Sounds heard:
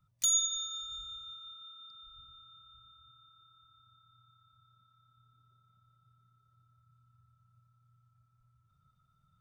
bell